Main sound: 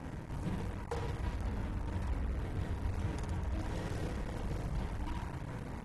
mosquito